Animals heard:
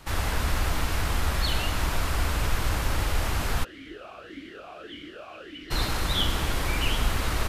Blue-headed Vireo, Scarlet Tanager